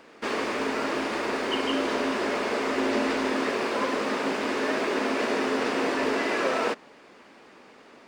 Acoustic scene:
street